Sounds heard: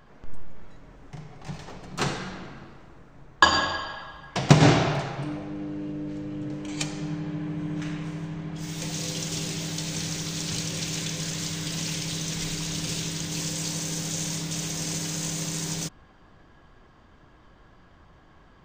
cutlery dishes, microwave, running water